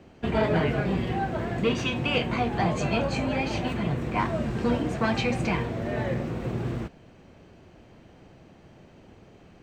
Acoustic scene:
subway